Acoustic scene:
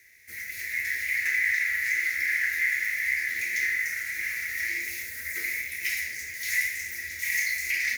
restroom